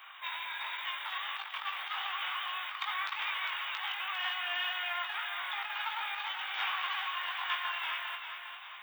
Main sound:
mosquito